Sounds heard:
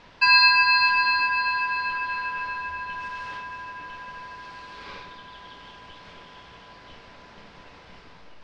telephone, alarm